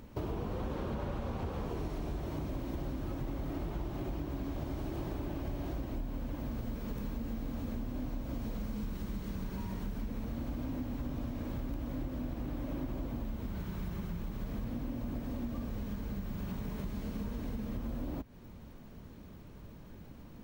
wind draft loop 2
An indoor recording of a strong wind/draft blowing through the window/door gaps, edited to loop seamlessly.
air, airflow, ambience, blow, current, door, draft, gap, gust, home, house, household, loop, nature, storm, strong, weather, wind, window